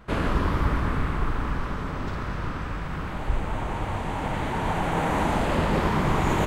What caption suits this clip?
I wanted to test my new binaural mics, what better way than to listen to cars driving by?Recorded with Sound Professionals in-ear binaural mics into Zoom H4.
binaural, car, drive, field-recording, outside, passing, road, street